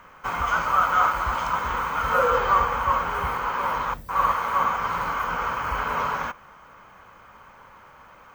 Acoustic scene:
park